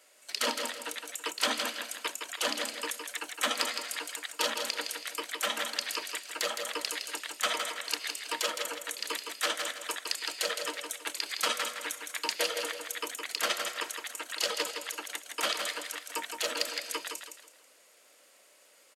Clocks Ticking
clock, grandfather-clock, tic, ticking, tick-tock